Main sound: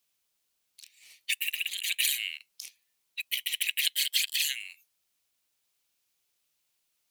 throat clearing